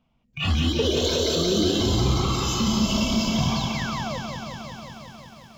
here is a few greatly disturbing monster sounds I recorded :)
Recorded with Sony HDR PJ260V then edited with Audacity
beast, beasts, big, creature, creepy, growl, growls, horror, huge, monster, noise, noises, scary, sounds